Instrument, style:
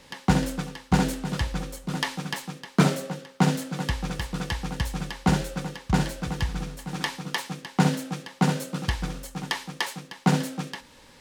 drum kit, latin